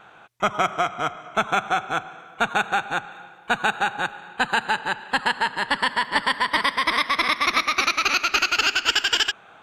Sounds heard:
laughter, human voice